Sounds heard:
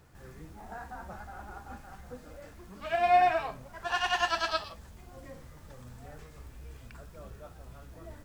livestock and farm animals and working animals, animal